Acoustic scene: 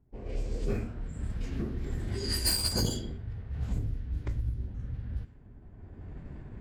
elevator